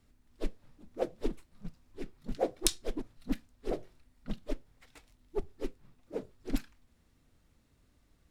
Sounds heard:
whoosh and swoosh and swish